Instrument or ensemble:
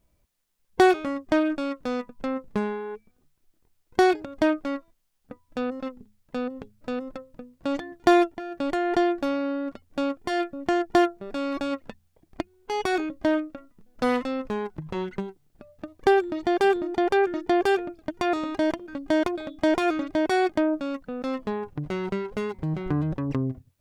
acoustic guitar